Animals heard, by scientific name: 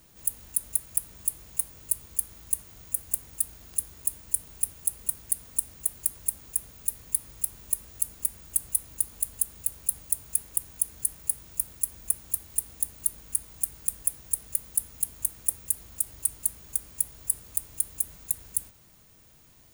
Decticus albifrons